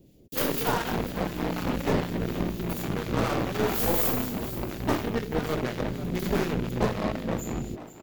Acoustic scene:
cafe